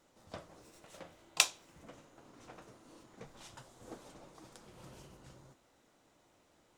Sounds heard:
footsteps, light switch